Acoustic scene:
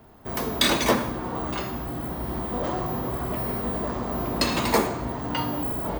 cafe